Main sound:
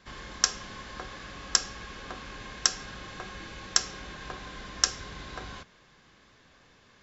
valve